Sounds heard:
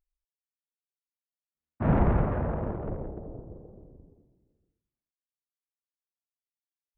thunder, thunderstorm